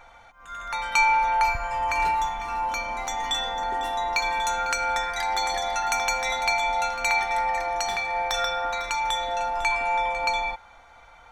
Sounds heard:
wind chime, chime, bell